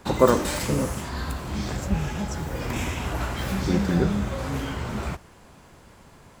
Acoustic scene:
restaurant